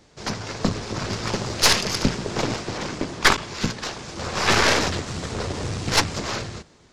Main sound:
footsteps